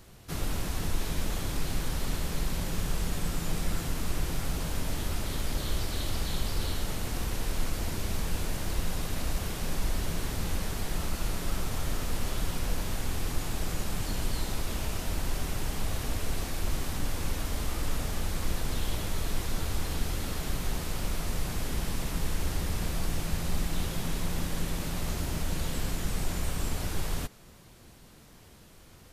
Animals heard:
Blackburnian Warbler, Ovenbird